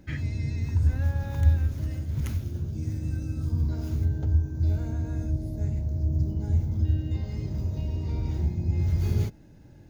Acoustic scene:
car